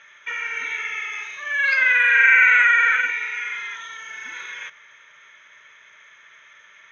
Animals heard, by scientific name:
Leptodactylus labyrinthicus, Physalaemus albonotatus